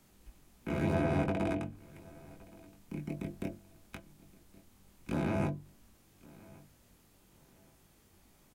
Recorded with my Sony MZ-N707 MD and Sony ECM-MS907 Mic. I created these sounds by rubbing my dry finger across some old painted wood, resulting in a sort of creaky wood type sound. The mic was also rather close to the sound source.
sfx, creak, wood